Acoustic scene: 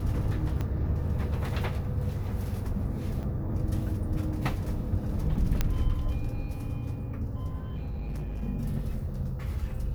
bus